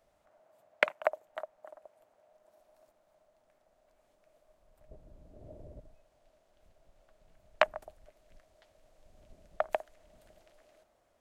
Rock with EQ
A recording of a small rock hitting other small rocks with the Zoom H6 with the included XY mic. The EQ has been changed to try to make it sound more mechanical.
field-recording, nature, rocks, stereo